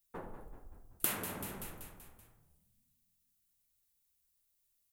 record in garage